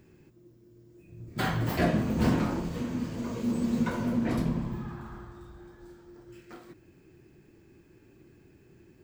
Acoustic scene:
elevator